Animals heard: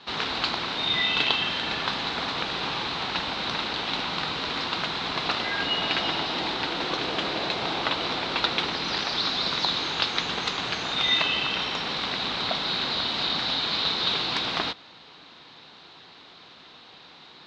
Black-and-white Warbler, Chestnut-sided Warbler, Ovenbird, Wood Thrush